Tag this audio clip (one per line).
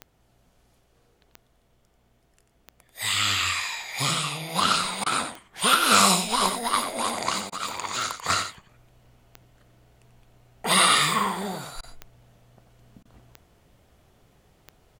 creepy
eerie
freaky
horror
monster
scary
sinister
sounds
spooky
suspense
terror
undead
zombie
zombie-sounds